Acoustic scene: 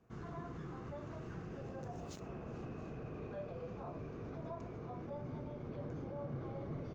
subway